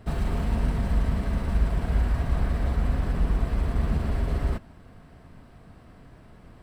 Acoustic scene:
car